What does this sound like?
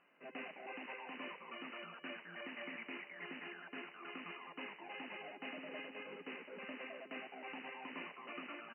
This sample was inspired by Flick3r's Nephlim Sample.I Used TS 404,3OSC and Buzz Generator for this.EDIT: This Sound was done with FL-Studio 6. XXLThanks to Flick3r,his Sounds keep me inspired!!!